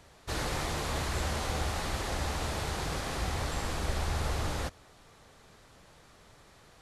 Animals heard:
Black-capped Chickadee